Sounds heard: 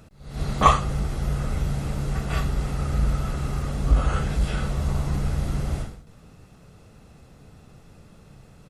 breathing, respiratory sounds